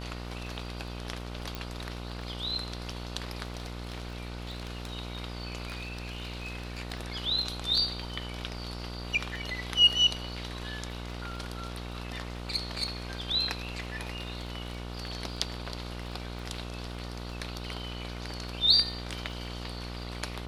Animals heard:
Apapane, Hawaii Amakihi, Iiwi